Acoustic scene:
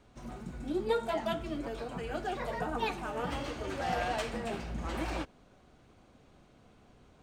crowded indoor